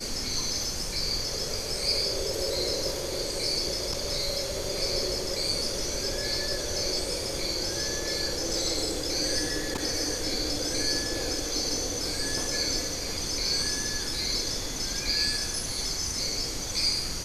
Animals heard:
Amazonian Barred-Woodcreeper, Hauxwell's Thrush, Long-billed Woodcreeper, unidentified bird